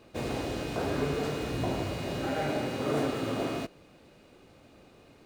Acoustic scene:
subway station